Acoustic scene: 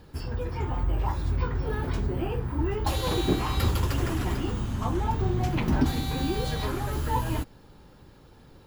bus